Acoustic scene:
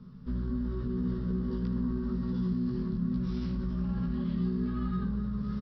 cafe